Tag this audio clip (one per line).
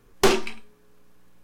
Strike
Hit